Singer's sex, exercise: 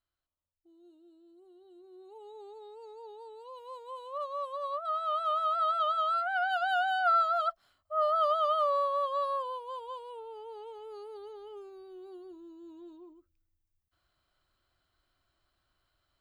female, scales